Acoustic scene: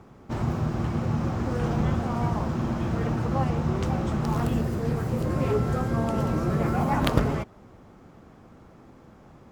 subway